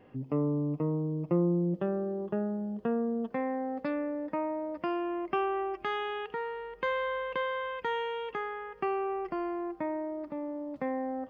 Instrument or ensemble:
electric guitar